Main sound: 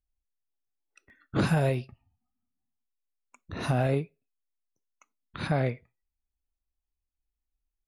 cough